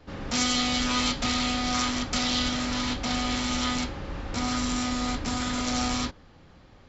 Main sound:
slide rail